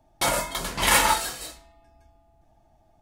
pots n pans 08
pots and pans banging around in a kitchen
recorded on 10 September 2009 using a Zoom H4 recorder
pots, rummaging, pans, kitchen